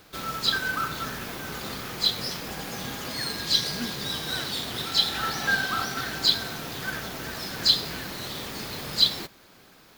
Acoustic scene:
park